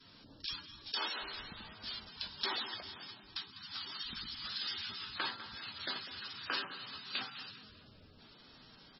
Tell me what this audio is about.
Trashcan Metal Hall
Trashcan/litterbin metal flap openened an closed. I did this in a big hall at school.
Recorded with Edirol R-1.